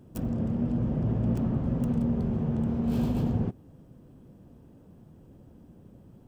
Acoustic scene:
bus